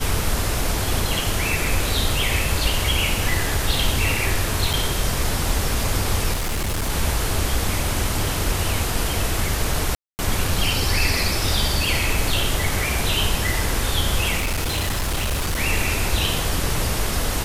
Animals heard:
Black-headed Grosbeak, Orange-crowned Warbler